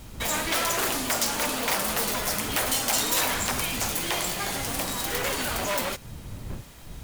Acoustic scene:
subway station